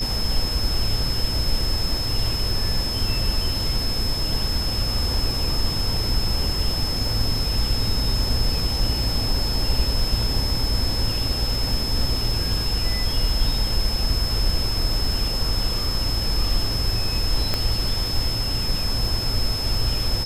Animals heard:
Hermit Thrush, Red-eyed Vireo